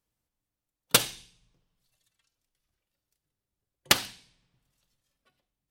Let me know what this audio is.
Windows being broken with vaitous objects. Also includes scratching.
indoor, breaking-glass, window